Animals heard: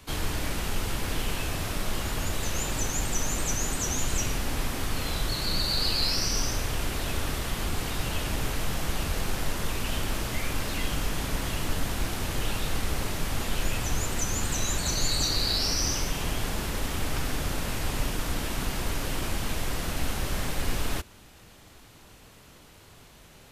American Robin, Black-and-white Warbler, Black-throated Blue Warbler, Ovenbird, Red-eyed Vireo